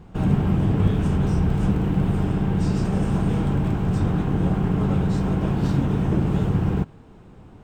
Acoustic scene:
bus